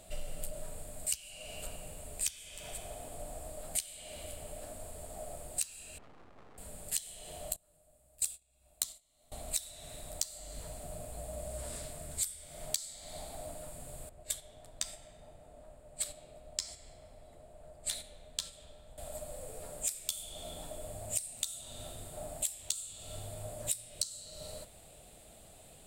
the sound of a lighter recorded a few times to get a bit of percussive tonal variation